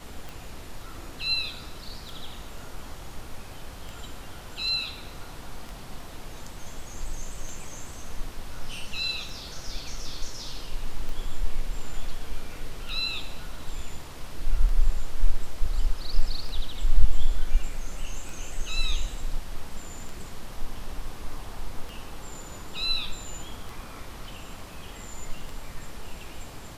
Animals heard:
American Crow, American Robin, Black-and-white Warbler, Blue Jay, Brown Creeper, Mourning Warbler, Ovenbird, Rose-breasted Grosbeak